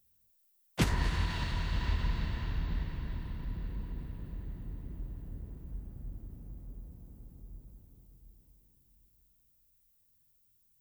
Great for Halloween.
Halloween, impact, sound